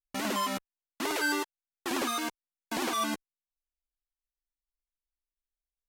Arpeggiated Bleep Sequence
This short melodic sequence was made using NI Massive and is constructed of a simple arpeggio pattern at 140bpm.
bleeps, synthesis, game, arps, massive, oldschool, FX, sounddesign, 140bpm, retro, arpeggio, bleep, 140